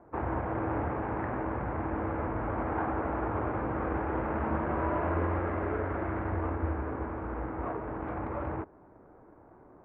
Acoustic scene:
residential area